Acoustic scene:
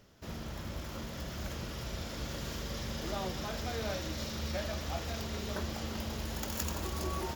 residential area